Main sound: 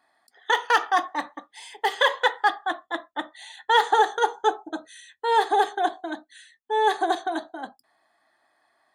laughter